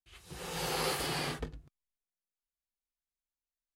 Balloon-Inflate-02
Balloon inflating. Recorded with Zoom H4
inflate, balloon